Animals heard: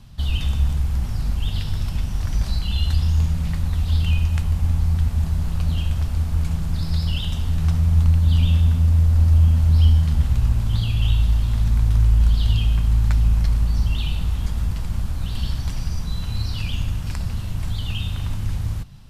Black-throated Green Warbler, Red-eyed Vireo